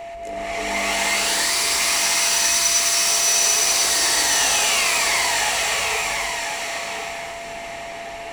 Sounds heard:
power tool, tools